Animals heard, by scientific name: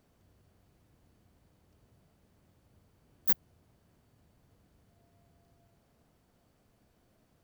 Phaneroptera falcata